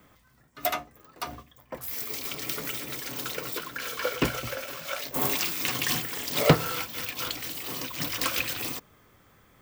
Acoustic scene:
kitchen